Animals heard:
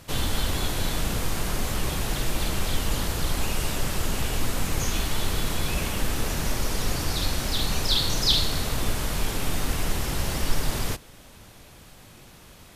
Black-capped Chickadee, Chestnut-sided Warbler, Ovenbird, Scarlet Tanager